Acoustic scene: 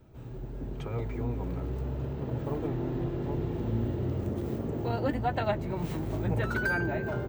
car